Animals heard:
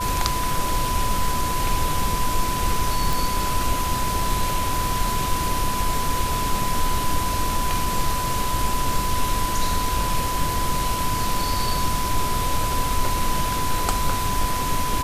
Black-throated Green Warbler